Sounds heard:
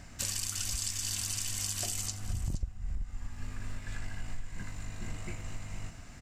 coffee machine, running water